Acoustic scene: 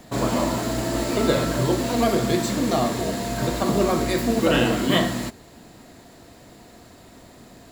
cafe